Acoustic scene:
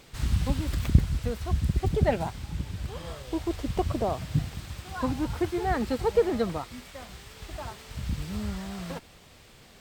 park